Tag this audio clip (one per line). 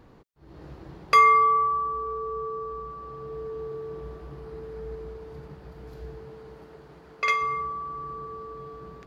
bell
Gong